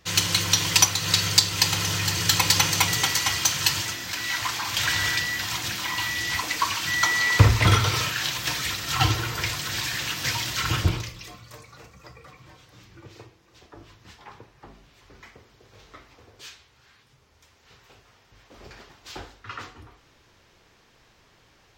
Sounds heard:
cutlery dishes, footsteps, microwave, running water